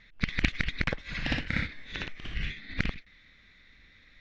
manipulated recording of the back of headphones being rubbed together